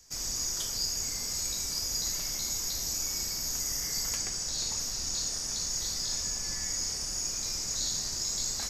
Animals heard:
Hauxwell's Thrush